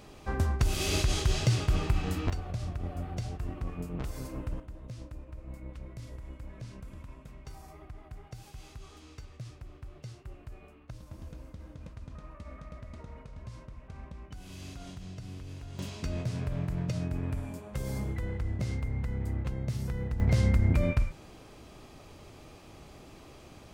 Music for dark moments
Music I made in GarageBand for a thing called Victors Crypt!
This piece of music can be used as an intro, outro or whenever you wanna enhance something dark and eerie.
I believe it would fit anything creepy, scary, haunted. fantasy, horror, terrifying, dystopia or whatever comes to mind.
Cinematic, Eerie, Fantasy, Frightening, Ghost, Haunted, Scared, Scary, Sci-Fi, Sinister, Spooky, Zombie